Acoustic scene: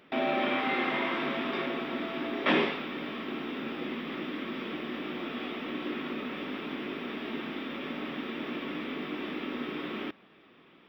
subway